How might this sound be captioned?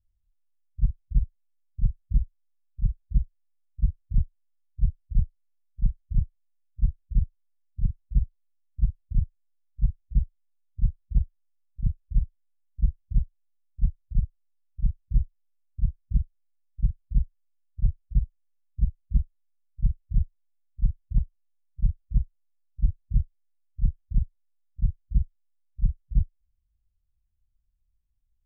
heartbeat-60bpm-limited
A synthesised heartbeat created using MATLAB. Limited using Ableton Live's in-built limiter with 7 dB of gain.
body, heart, heart-beat, heartbeat, human, synthesised